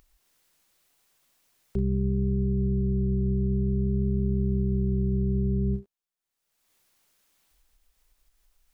EVOLUTION EVS-1 PATCH 009
Preset sound from the Evolution EVS-1 synthesizer, a peculiar and rather unique instrument which employed both FM and subtractive synthesis. This sound, reminiscent of a melancholy Hammond organ, is a multisample at different octaves.